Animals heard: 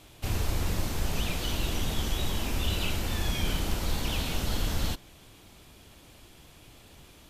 Blue Jay, Ovenbird, Red-eyed Vireo, Veery